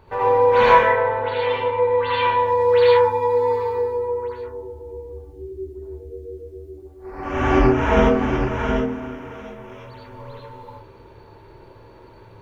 dnb fx
This is a soundpattern which I created with reaktor.
abstract, digital, drumandbass, drumnbass, dub, effect, electric, experimental, fx, noise, sfx, sounddesign, strange